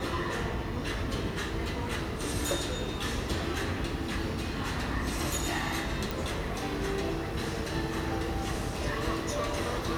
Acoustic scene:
subway station